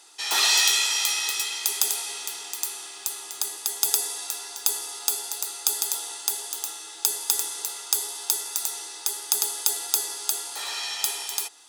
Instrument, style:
drum kit, jazz